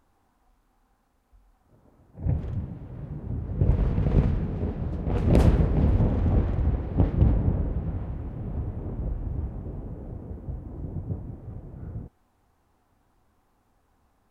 Scary Thunder
Particularly scary sounding roll of thunder I captured ages ago.
outdoors, ambient